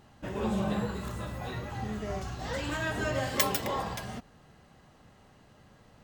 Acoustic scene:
restaurant